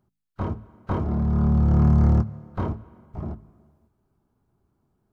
cello-1-Tanya v
short loop .made in cubase
cello, domain, strings, public, dark, sample